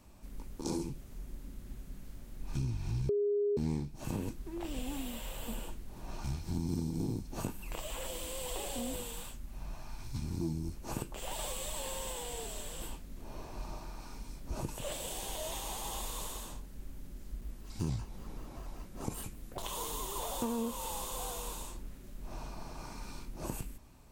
Snoring , snoring with stuffy nose
Snoring Sound Effect with stuffy nose.
You are welcome to use this sound effect.
You can check out more of my sound effects by